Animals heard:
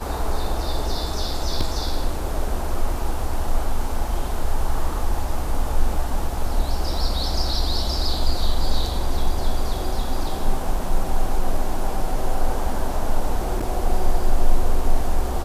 Common Yellowthroat, Ovenbird, Red-eyed Vireo